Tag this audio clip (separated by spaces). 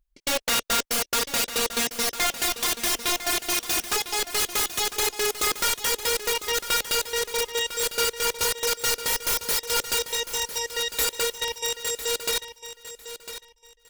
sounds awesome chords hit drums digital drum video samples loops game synthesizer music melody synth sample loop 8-bit